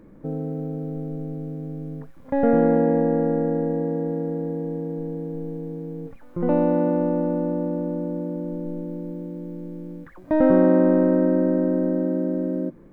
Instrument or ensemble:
electric guitar